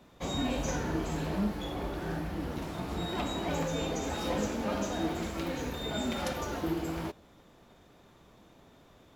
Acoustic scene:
subway station